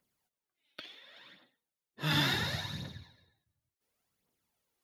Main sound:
sigh